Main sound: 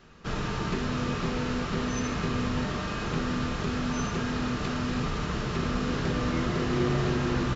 slide rail